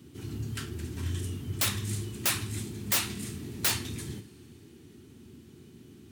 Cleaning up the bottles then plinking some soda cans from 30 feet away with bb's recorded with a Samson USB microphone direct to cool edit on the laptop.
air, aluminim, bb, can, glass, gun, plinking, purcussion, rifle, tin, ting